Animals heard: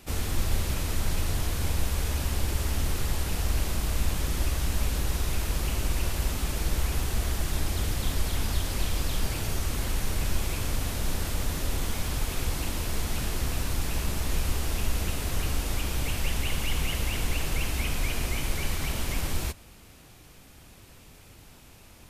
Great Crested Flycatcher, Ovenbird